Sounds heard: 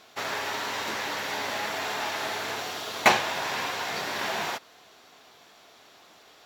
vacuum cleaner